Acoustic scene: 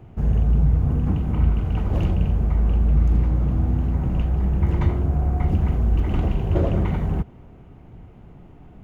bus